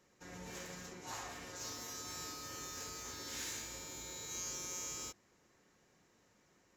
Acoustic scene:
restroom